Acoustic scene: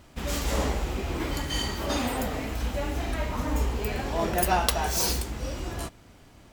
restaurant